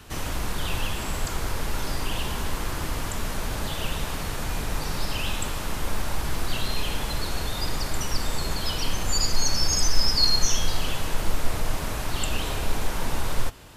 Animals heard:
Black-throated Green Warbler, Brown Creeper, Red-eyed Vireo, Rose-breasted Grosbeak, Winter Wren